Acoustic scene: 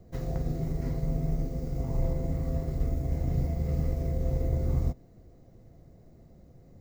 elevator